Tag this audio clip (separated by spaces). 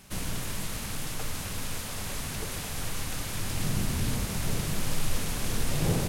foliage rain thunder wind